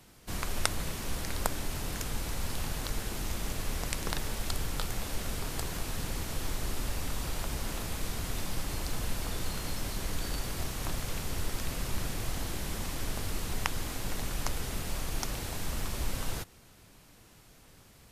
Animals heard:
Winter Wren